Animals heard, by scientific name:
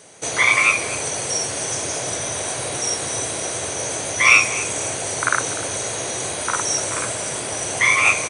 Boana albomarginata, Phyllomedusa distincta